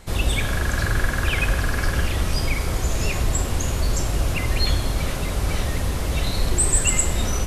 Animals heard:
Black-capped Chickadee, Gray Catbird, unidentified bird